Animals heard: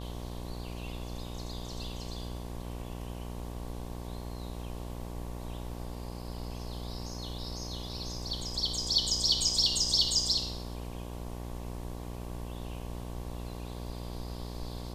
Common Yellowthroat, Eastern Wood pewee, Ovenbird, Pine Warbler, Red-eyed Vireo